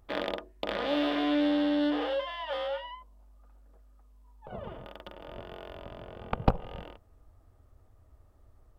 Recording of a very annoying squeaking kitchen door, using a home-made contact mic stuck to the door with heavy duty sticky-tape.Sorry, there is a bit of background noise on the recording coming from the TV in the next room. Should still be usable, though.afterwards I oiled the hinges on the door as it was driving me mad :)